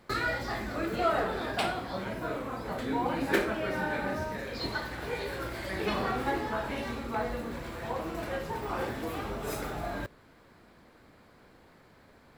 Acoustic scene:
cafe